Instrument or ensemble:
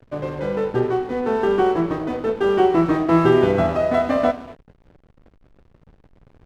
solo piano